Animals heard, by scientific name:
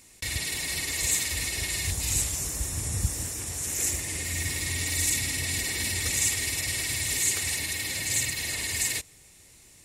Psaltoda harrisii